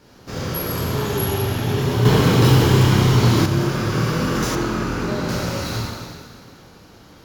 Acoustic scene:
residential area